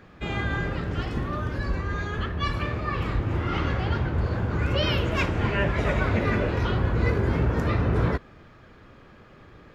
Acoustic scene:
residential area